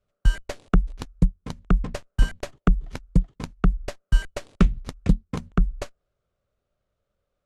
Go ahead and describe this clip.
disturbed nest
minimal techno loop, about an disturbed bird nest.
industrial, loops, machines, minimal, techno